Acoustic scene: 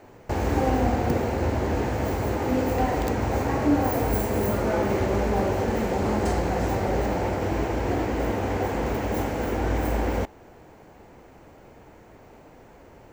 subway station